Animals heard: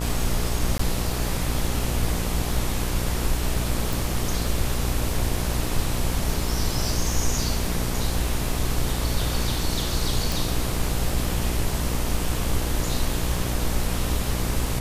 Blackburnian Warbler, Least Flycatcher, Northern Parula, Ovenbird